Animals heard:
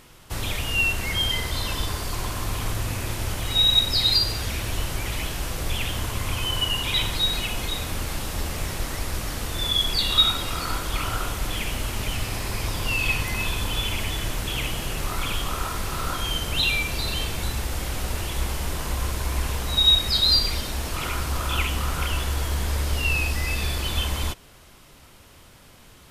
Common Raven, Hermit Thrush, Western Tanager